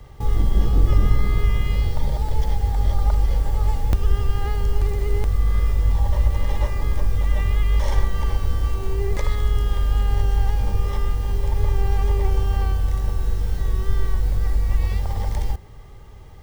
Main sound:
mosquito